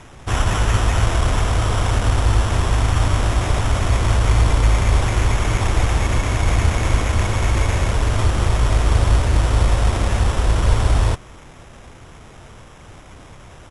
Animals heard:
Northern Cardinal, unidentified bird